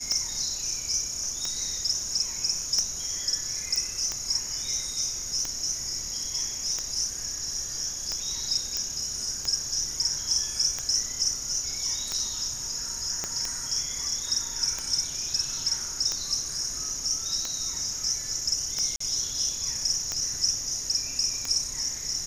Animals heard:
Barred Forest-Falcon, Bluish-fronted Jacamar, Cinereous Tinamou, Dusky-capped Greenlet, Fasciated Antshrike, Hauxwell's Thrush, Piratic Flycatcher, Thrush-like Wren, unidentified bird